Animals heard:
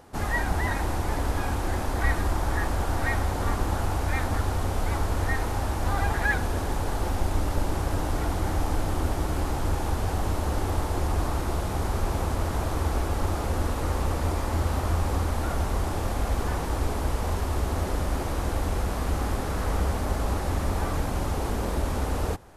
Snow Goose